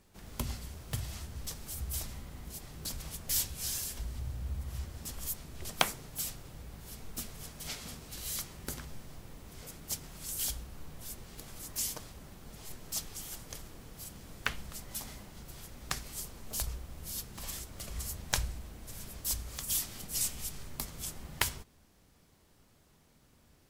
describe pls
ceramic 01b barefeet shuffle tap
Shuffling on ceramic tiles: bare feet. Recorded with a ZOOM H2 in a bathroom of a house, normalized with Audacity.
footsteps, footstep, steps